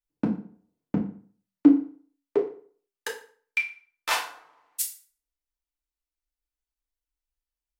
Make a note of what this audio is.
808 drum kit emulation
Analog, Drum, Kit